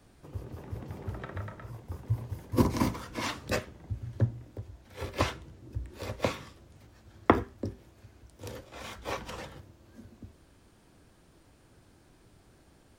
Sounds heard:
cutlery dishes